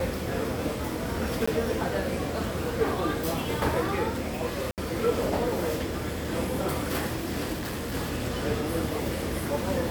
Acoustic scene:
restaurant